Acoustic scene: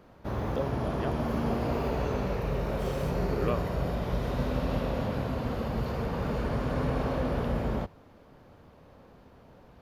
street